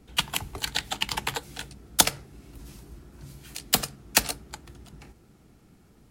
Several Typing Sounds.
Recorded with iPhone SE 2nd Gen